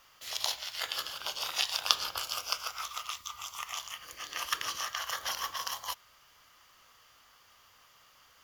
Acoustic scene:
restroom